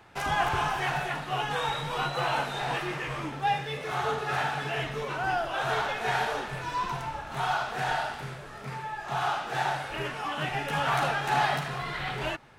boxe match
Box match in North France.2014
Gong, speaker, fight with fervent supporters shouting, coach advice. 2 rounds.
Recorded with schoeps set up: overhall AB ORTF couple and 4 CMC6 MK4 located at the corners of the ring.
Reducted to LR stereo
boxe, match, sport